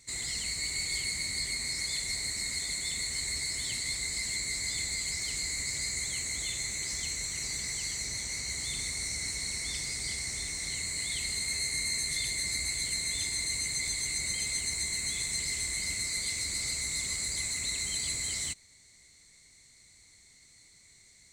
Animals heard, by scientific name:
Tanna japonensis